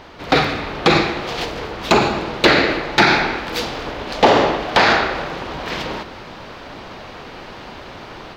bangs in a construction (or rather destruction) site / golpetazos de machota en una obra - esto es una traducción libre y lo demás son cuentos